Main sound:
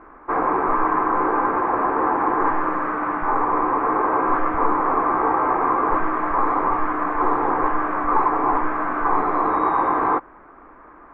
vacuum cleaner